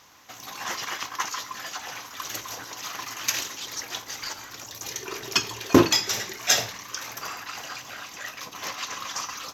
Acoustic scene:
kitchen